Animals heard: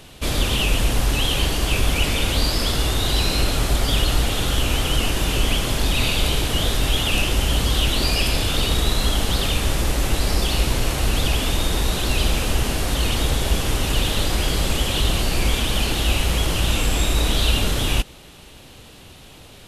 Eastern Wood-Pewee, Red-eyed Vireo